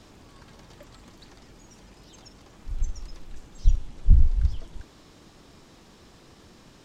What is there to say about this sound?
This recording came from me sticking a AKG C1000 on the end of my window and just leaving it for a few minutes. Some interesting sounds recorded methinks.
What can be heard:
Birdsongs
Vehicles going by
Kids at the local school
Rain on the window
There are a few peaks from wind noise, there was a foam muffler on the mic but its not really designed to stop wind noise...
You can also hear me moving around at the start and end of the recording, i tried to be quiet but ,having a wooden floor, it was a bit difficult...
Recorded using a Phonic FireWire mixer and Logic 9
Do with it what you will, just reference me if you put it in anything commercial please!